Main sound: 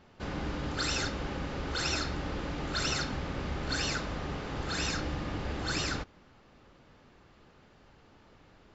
slide rail